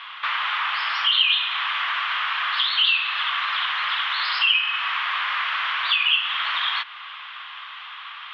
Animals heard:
Ovenbird, Red-eyed Vireo